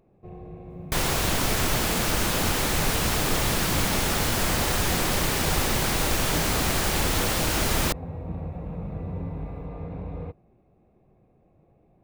2022-05-15-mrt-contact-mono-003
Taipei metro recorded with JrF contact microphone.
electric, rumble, train, rail, vibration